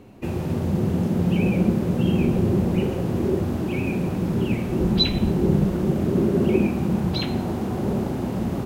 outside amb with figure of 8
recorded on back porch birds ambience etc...
signal chain is: Pyle pdmic45 condenser sent to left channel of an art usb dual pre mic preamp... right channel Nady rsm4 plus 20 db selected...
both channels sent to a Zoom H1... Post done in reaper.
Phase flip and panned figure of 8 to sides and left condenser mono for mid side
ribbon-mic, Nady-rsm4, suburb, birds, ambience, s, field-recording, mid-side, outside, nature, m